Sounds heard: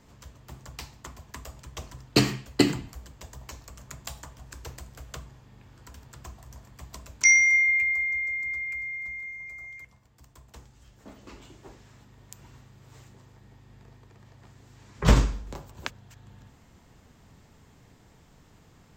keyboard typing, phone ringing, window open close